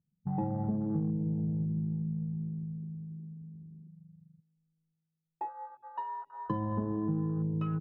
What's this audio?
relaxation music #21
Relaxation Music for multiple purposes created by using a synthesizer and recorded with Magix studio.
harp, meditation, relaxing